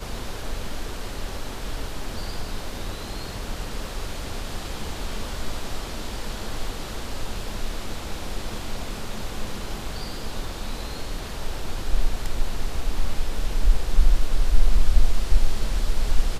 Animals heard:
Eastern Wood pewee